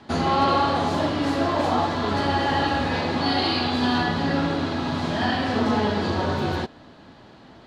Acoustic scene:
cafe